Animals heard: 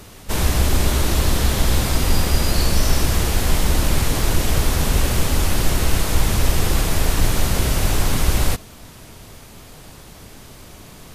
Black-throated Green Warbler